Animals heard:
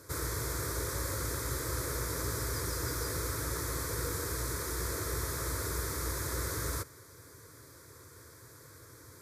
Yellow-rumped Warbler